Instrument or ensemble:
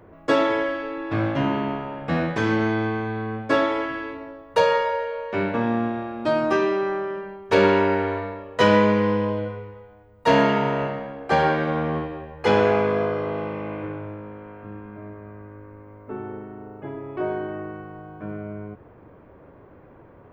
solo piano